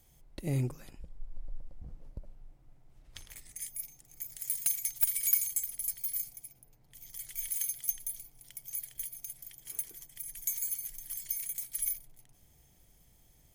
Dangling keys. Recorded with a condenser mic.
metal-on-metal, dangling, keys